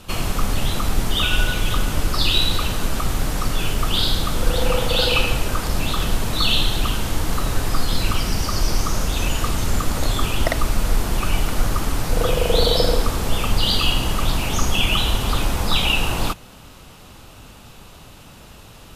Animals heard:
Black-capped Chickadee, Black-throated Blue Warbler, Blackburnian Warbler, Red-eyed Vireo